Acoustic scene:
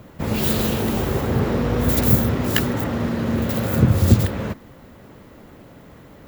residential area